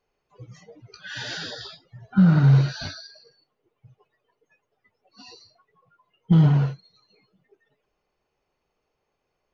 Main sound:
sigh